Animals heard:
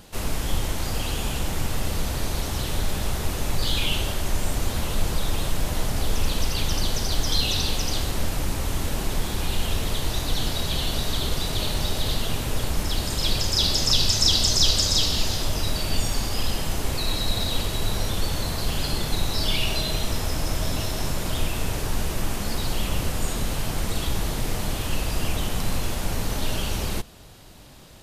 Ovenbird, Red-eyed Vireo, Winter Wren